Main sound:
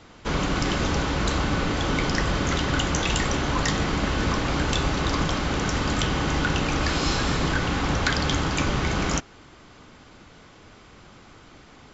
pump